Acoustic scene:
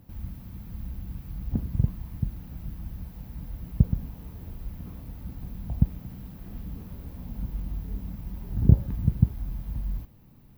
residential area